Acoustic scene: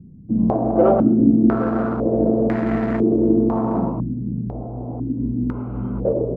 cafe